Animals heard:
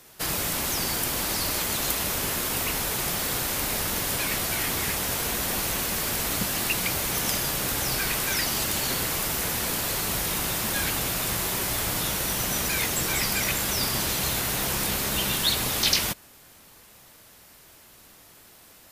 Gray-backed Camaroptera